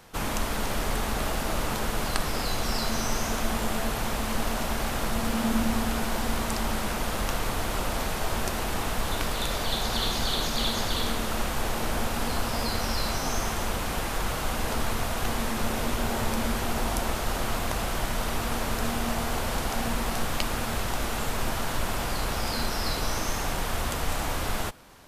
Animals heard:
Black-throated Blue Warbler, Blackburnian Warbler, Ovenbird